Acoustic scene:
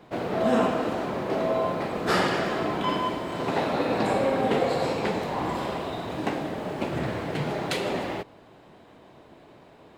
subway station